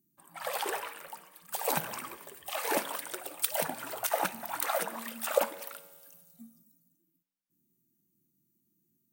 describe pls
Carlos R - Swimming in the Pool
Person swimming in a pool.
Swimming, pool